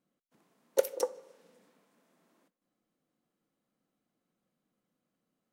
Elevator Button 1
Button, click, Elevator, push, pushing, switch